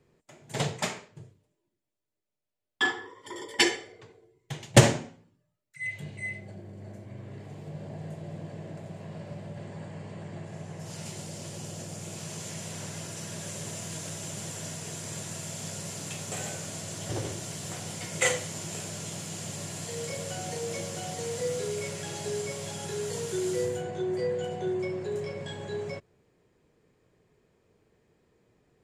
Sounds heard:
cutlery dishes, microwave, phone ringing, running water